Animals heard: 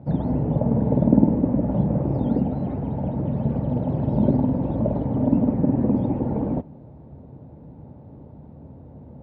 Hawaii Amakihi, Warbling White-eye